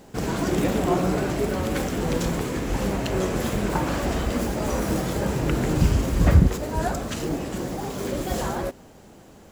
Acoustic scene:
crowded indoor